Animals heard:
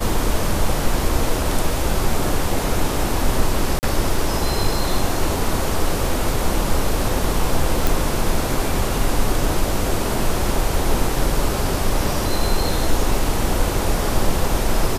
Black-throated Green Warbler